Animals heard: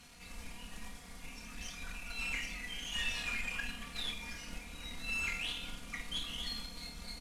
Iiwi